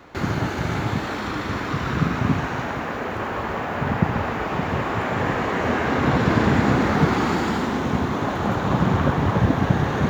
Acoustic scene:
street